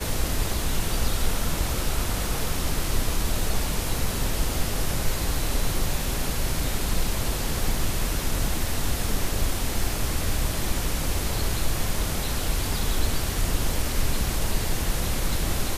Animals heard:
Common Yellowthroat, Red Crossbill